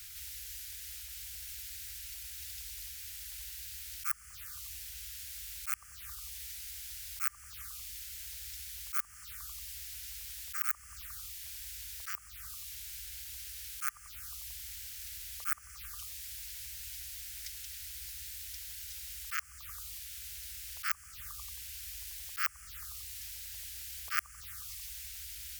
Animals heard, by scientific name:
Poecilimon zimmeri